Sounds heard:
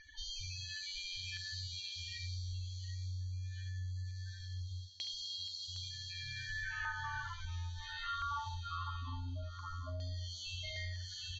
domestic sounds and home sounds